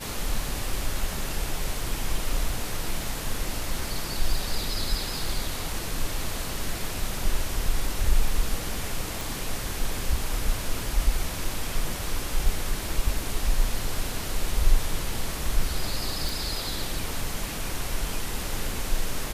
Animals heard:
Yellow-rumped Warbler